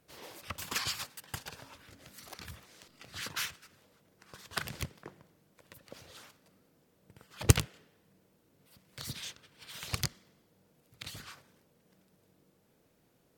Foley sounds of book browsing recorded in room
includes
- random browsing
- single page turn
- book close, drop
- silence for noise print, correction
Recorder: Tascam HD-P2
Mic: Rode NTG-2
Processing: none